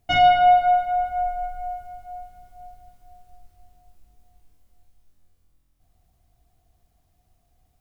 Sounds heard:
piano, keyboard (musical), musical instrument, music